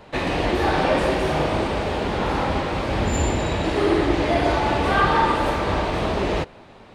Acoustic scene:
subway station